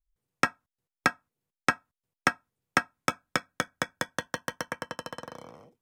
Bouncing Golf Ball
This is a close up recording of a golf ball being dropped on a thick marble table.